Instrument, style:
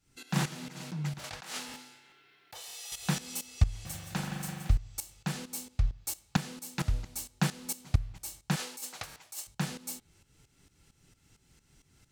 drum kit, jazz